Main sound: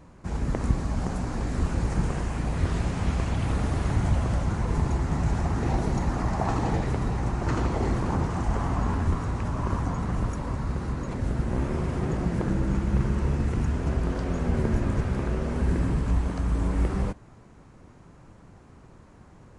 bus